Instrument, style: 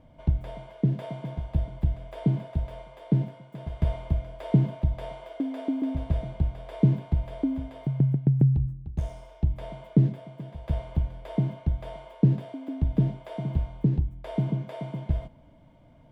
drum kit, afrocuban